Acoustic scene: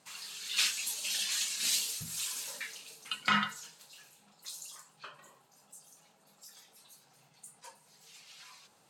restroom